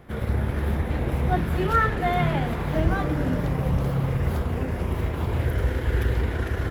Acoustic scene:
residential area